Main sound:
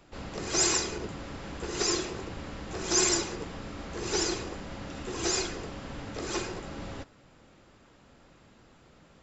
slide rail